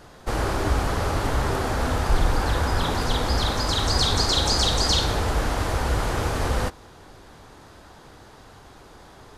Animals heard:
Ovenbird